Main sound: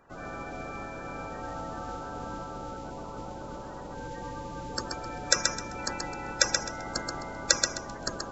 valve